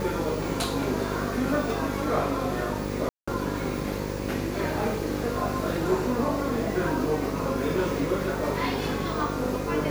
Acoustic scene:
crowded indoor